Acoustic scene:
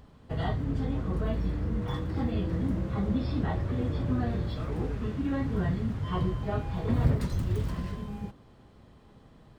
bus